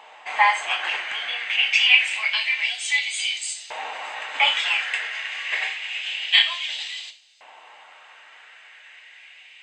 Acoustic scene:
subway